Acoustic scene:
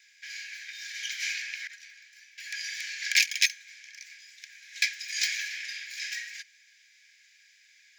restaurant